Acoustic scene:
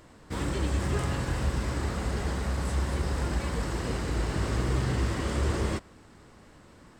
street